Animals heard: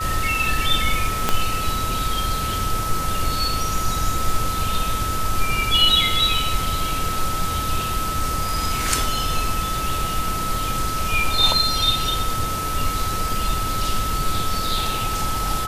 Hermit Thrush, Red-eyed Vireo